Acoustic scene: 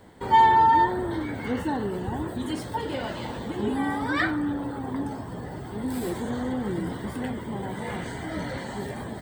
residential area